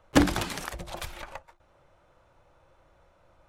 Barrel Break 1
Breaking a single wooden barrel.